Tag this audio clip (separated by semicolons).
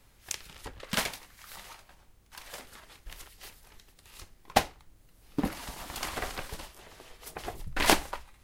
hit; drop; Book; shelf